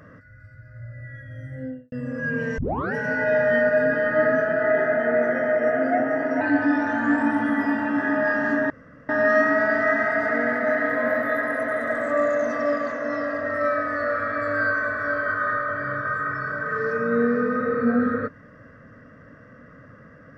howling animal 0U16apt2
An accidental product of playing with a synthesizer.
accidental, animal, artifical, bleep, howl, random, sing, slow, spatial, synth, synthetic, tweet, twitter, whale, yelp